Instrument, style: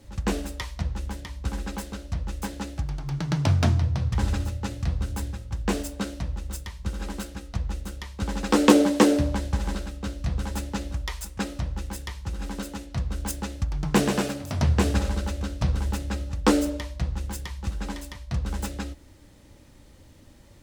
drum kit, latin